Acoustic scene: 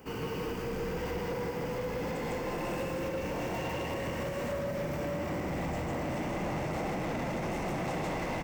subway